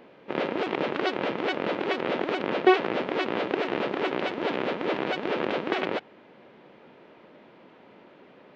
Explor3r Modulated Extreme9 Filtered2
Here I have used a low pass combined with a high pass filter to exclude the top and bottom frequencies.This kind of processing works well for sounds produced by Frequency of Phase Modulation. The resulting sound is less tiring because it lacks the booming bass and shrieking high frequencies.
chaos, chaotic, electronic, explor3r, filter, filtered, modulated, noise, vst